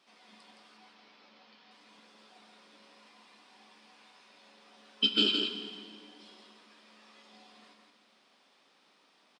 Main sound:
throat clearing